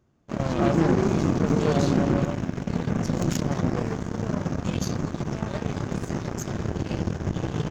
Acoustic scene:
subway